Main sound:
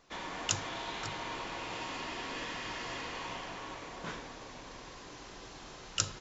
valve